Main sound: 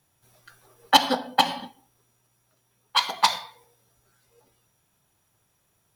cough